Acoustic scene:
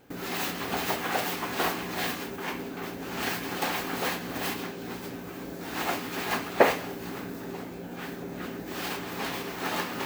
kitchen